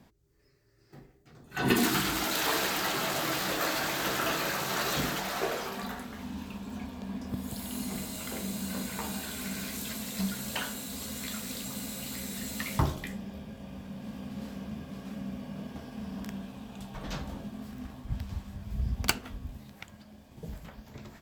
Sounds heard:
door open close, light switch, running water, toilet flushing